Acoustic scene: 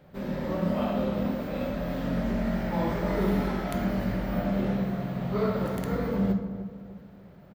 elevator